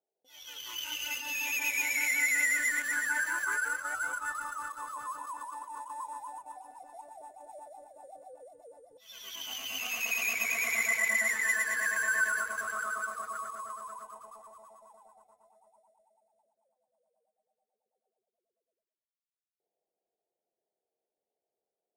This is a very short clip i created using the ipad app Animoog.
This clip contains two consecutive tones intended to imitate some form of alien spaceship's engines.